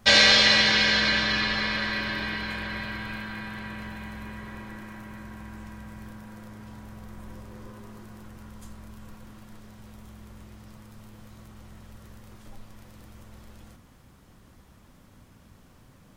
K Custom cymbal crash kevinsticks
K Custom Zildjian crash, a few hits with stick and mallet
crash, hit, percussion